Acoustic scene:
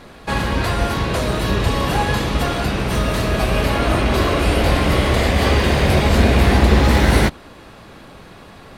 street